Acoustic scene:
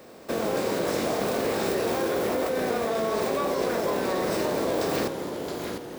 crowded indoor